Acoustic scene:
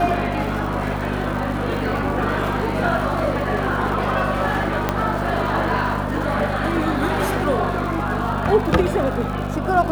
crowded indoor